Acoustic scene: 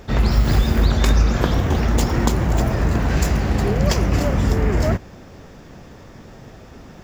park